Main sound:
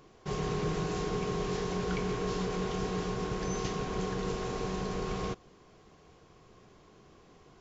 pump